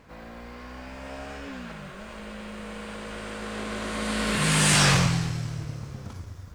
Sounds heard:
motorcycle, motor vehicle (road), vehicle